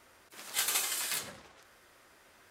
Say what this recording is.
Opening Shower Curtain